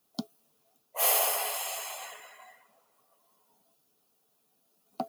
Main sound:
sigh